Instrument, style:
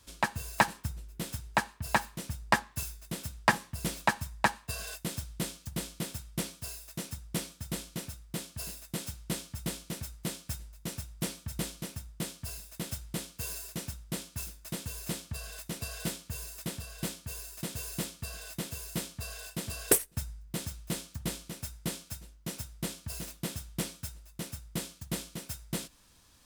drum kit, afrocuban